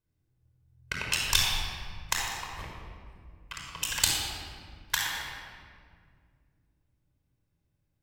Releasing the magazine of my 9mm Taurus G2c. Recorded indoors using a Blue-Yeti microphone. Cleaned in Audacity.